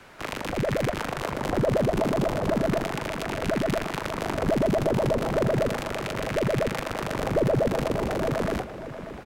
synthetic, cricket-like sounds/atmo made with my reaktor-ensemble "RmCricket"